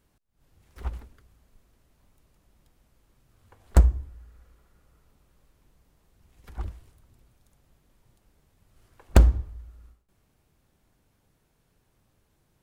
Fridge door1
Fridge door opening-closing
Zoom H6 recording